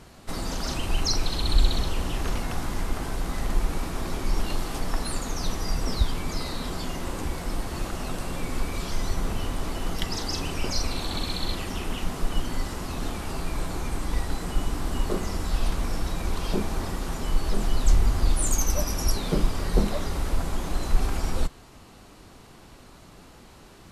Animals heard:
House Wren, Rufous-collared Sparrow, unidentified bird